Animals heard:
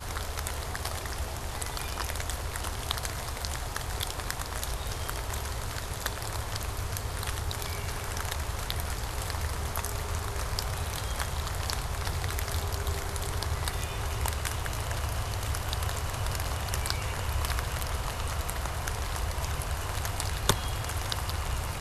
Northern Flicker, Wood Thrush